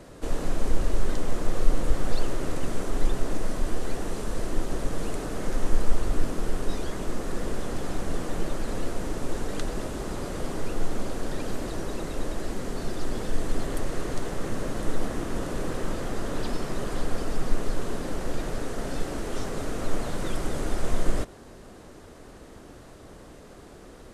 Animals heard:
Hawaii Amakihi